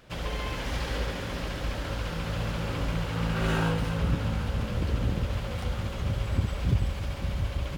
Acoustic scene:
street